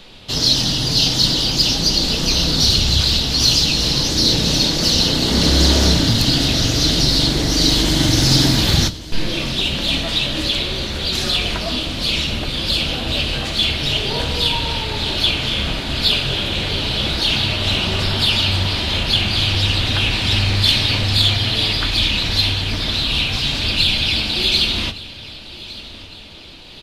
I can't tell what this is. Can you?
Sunset in the backstreets of Athens Recorded with Tascam, and edited with Beautiful Audio Editor. The second part I have slowed down a bit....Still sounds OK